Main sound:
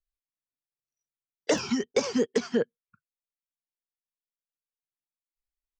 cough